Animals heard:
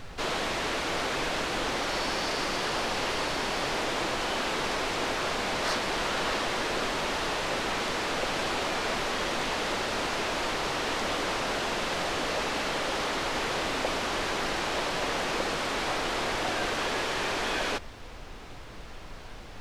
Red Squirrel